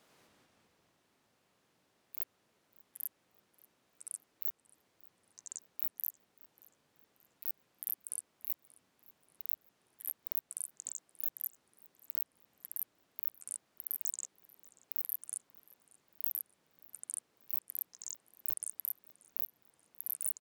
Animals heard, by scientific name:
Phaneroptera nana